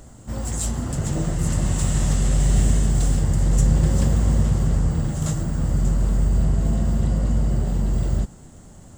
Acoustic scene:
bus